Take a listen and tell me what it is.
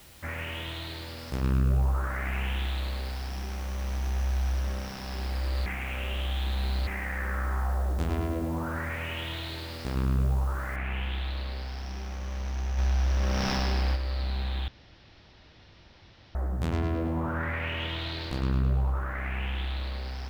An assortment of strange loopable elements for making weird music. This is a synth phrase, forget which one, I plan on using it for a horror theme, maybe next halloween.
horror, phrase, synth, element